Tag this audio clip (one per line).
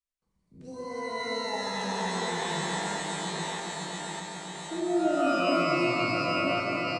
amazement
astonishment
awe
human
male
man
vocal
voice
wonder
wonderment
wordless